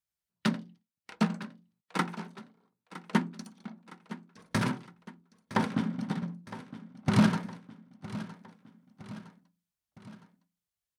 Bucket of Junk Drop In
Dropping different items into a 5-gallon plastic bucket. Recorded in treated room with Shure SM78.
junk, bucket, clattering